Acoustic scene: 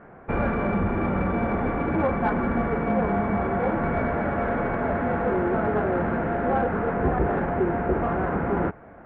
subway